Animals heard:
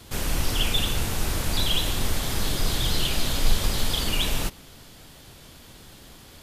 Ovenbird, Red-eyed Vireo